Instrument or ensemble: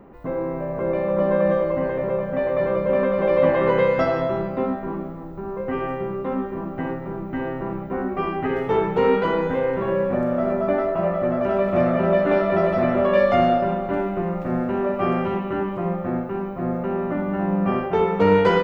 solo piano